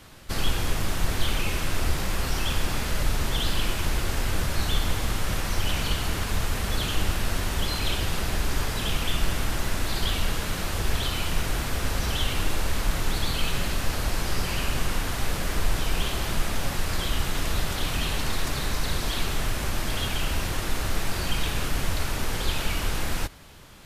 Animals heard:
Ovenbird, Red-eyed Vireo